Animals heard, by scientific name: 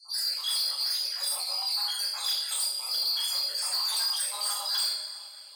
Gryllus campestris